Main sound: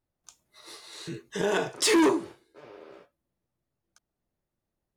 sneeze